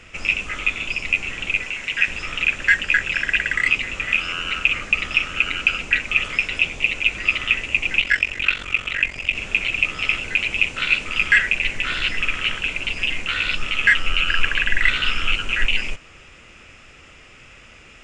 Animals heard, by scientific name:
Boana bischoffi, Boana leptolineata, Dendropsophus nahdereri, Scinax perereca, Sphaenorhynchus surdus